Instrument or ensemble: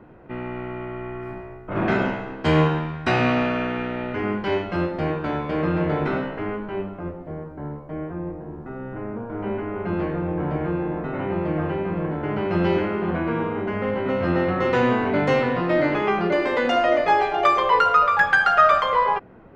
solo piano